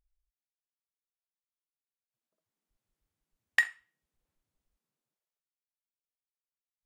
Tapping with two glasses of beer. Take .